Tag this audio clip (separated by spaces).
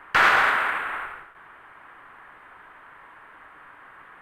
weapon shot gun shooting firing